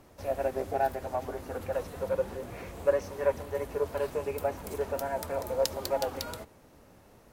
0172 People busy street
People in a busy street. Talking Korean from a speaker.
20120212